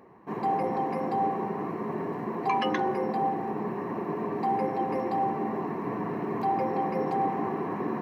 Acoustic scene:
car